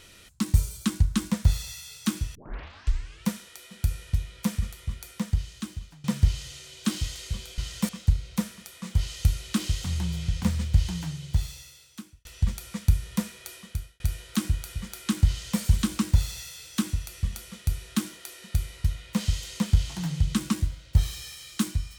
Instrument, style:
drum kit, funk